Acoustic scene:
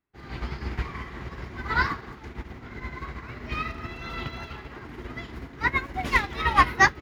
residential area